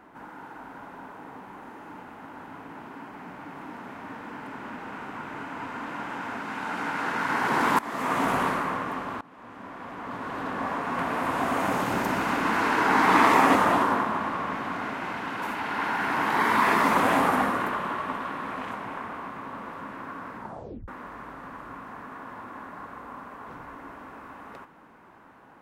City Road At Night Ambience 2
The ambiance of an inner city street at night.